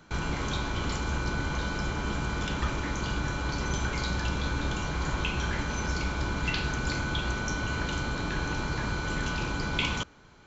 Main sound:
pump